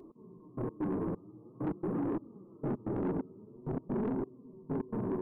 Deep Ambience
I suppose you could say this is a bit science-fictiony. Kinda like background noise if you were alone in an abandoned space station or starship with the sound of machines and whatnot around you.
And as an added bonus, it is a perfect loop.
Recorded with a Yescom Pro Studio Condenser Microphone using my own voice.
Used Audacity for editing.
- A Proud Australian
deep, sci-fi, ambience, dark, atmosphere